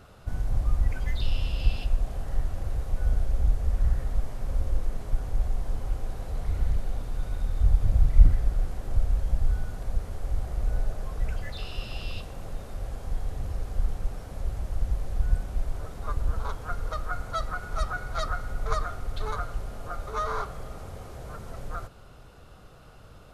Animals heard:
Canada Goose, Red-bellied Woodpecker, Red-winged Blackbird